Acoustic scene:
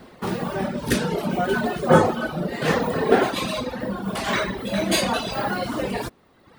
crowded indoor